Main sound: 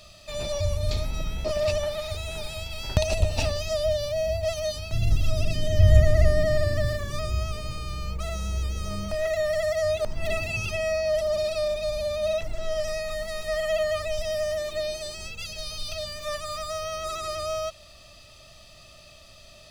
mosquito